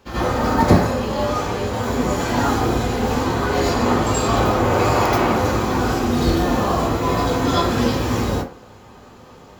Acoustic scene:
restaurant